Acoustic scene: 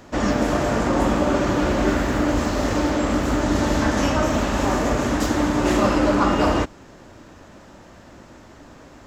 subway station